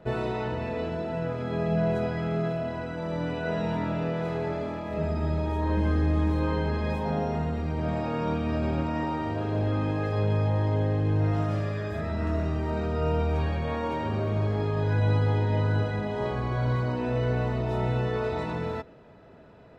Some organ music